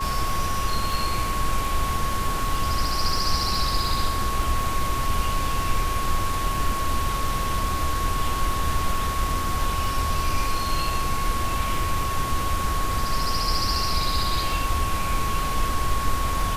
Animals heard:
American Robin, Black-throated Green Warbler, Pine Warbler